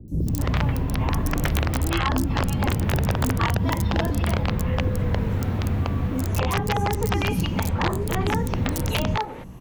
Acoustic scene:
bus